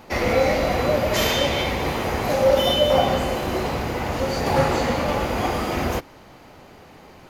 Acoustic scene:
subway station